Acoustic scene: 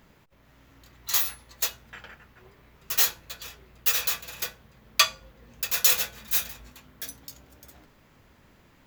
kitchen